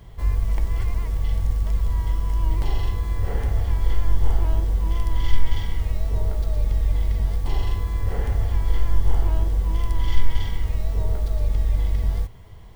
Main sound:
mosquito